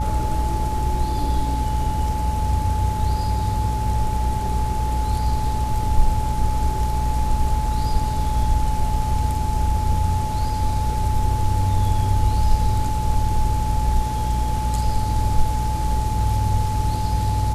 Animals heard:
Black-capped Chickadee, Eastern Phoebe, Yellow-bellied Sapsucker